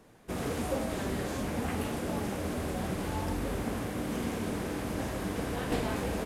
Int coffee bar 2
Stereo recording, Int coffee bar, people talking, staff working. Entrance door open, sound from traffic on wet road from outside.Location: Evita coffee bar, Grønland, Oslo, NorwayEquipment: Olympus LS-10 digital recorder, integrated microphone
bar, coffee, field, int, recording